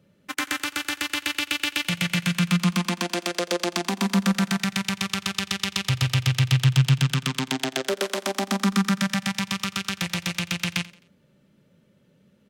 Happy Trance - Bass Chord Progression - 120bpm
Part of the Happy Trance pack ~ 120 Bpm
These is an original, rhythmatic, catchy bassline in 16ths, ready to be built looped & upon
bass, pluck, plucked, electronic, bassline, harmony, synthesized, arpeggiator, rhythm, 120bpm, music, EDM, 16th, melody, synth, progressive, catchy, 16ths, happy, original, fun, accompany, trance, progression, chord, synthwave, rhythmatic, pop, upbeat